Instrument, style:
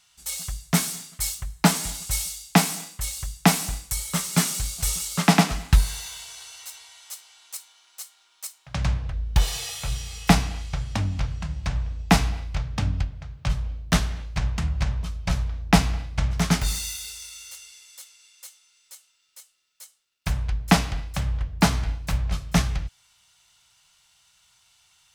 drum kit, pop